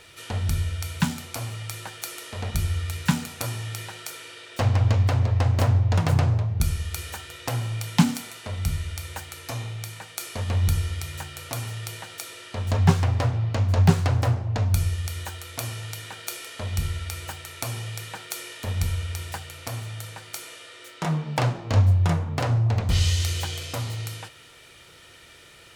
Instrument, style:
drum kit, latin